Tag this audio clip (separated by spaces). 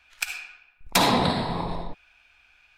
cocking fire gunshot